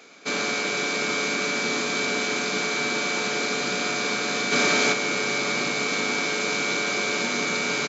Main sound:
pump